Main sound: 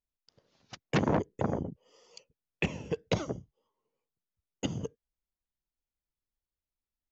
cough